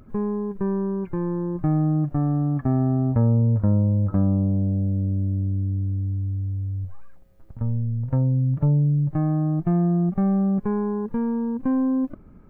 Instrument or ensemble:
electric guitar